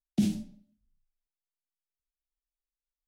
fat snare of god 024
This is a realistic snare I've made mixing various sounds. This time it sounds fatter